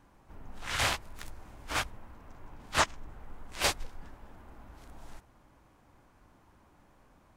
Dragging a pair of mittens against a brick wall. Recorded with a Sennheiser MKH 416.